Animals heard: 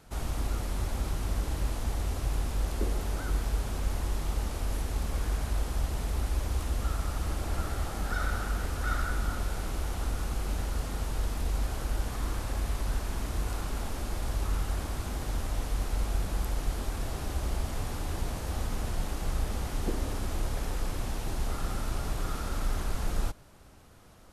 American Crow